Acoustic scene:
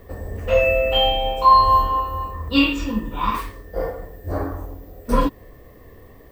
elevator